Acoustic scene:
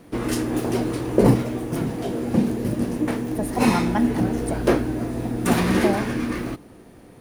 cafe